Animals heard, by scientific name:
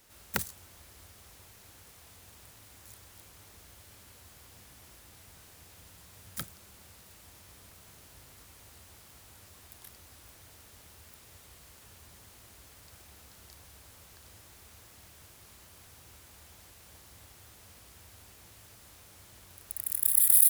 Gomphocerippus rufus